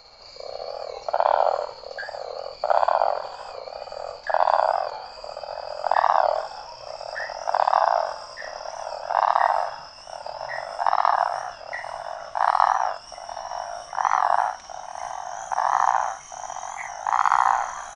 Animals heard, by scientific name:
Leptodactylus fuscus, Phyllomedusa sauvagii, Pithecopus azureus